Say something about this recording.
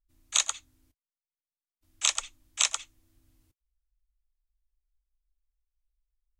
FX Camera Phone 01
A camera sound for a cellphone.
camera, fx, phone, picture, snap